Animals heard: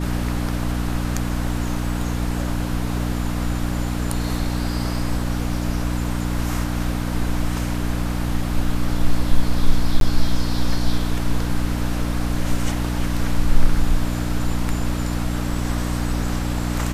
Black-throated Blue Warbler, Blackburnian Warbler, Golden-crowned Kinglet, Ovenbird